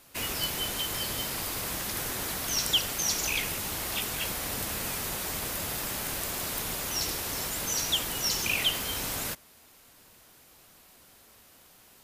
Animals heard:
Sulphur-breasted Bushshrike